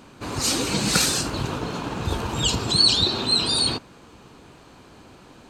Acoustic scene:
residential area